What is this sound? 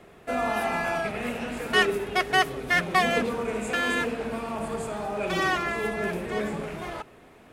huelga banco de chile 02 - habla estudiante de la chile
Habla estudiante de la universidad de chile